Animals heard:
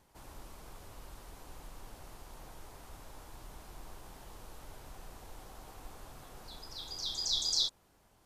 Ovenbird